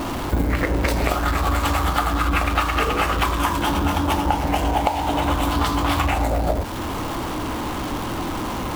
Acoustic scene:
restroom